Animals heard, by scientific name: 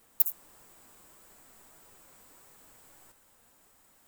Thyreonotus corsicus